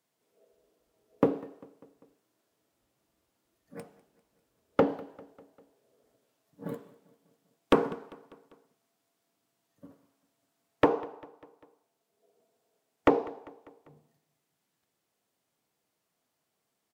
Glass cup pick up put down on wood table
picking up and putting down a glass on a wood table